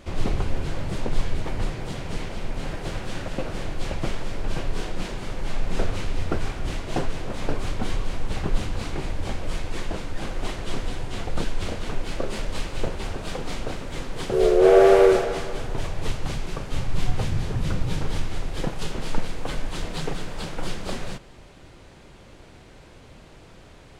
Slow Moving Steam Train
Recorded onboard a steam train using a Zoom H4.
train, locomotive, passenger-train, rail, steam-train, railroad, railway